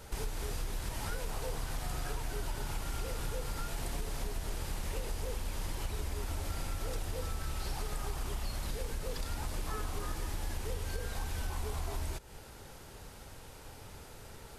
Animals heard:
Red-eyed Dove